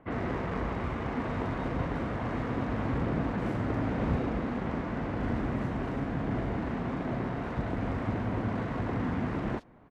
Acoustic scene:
subway station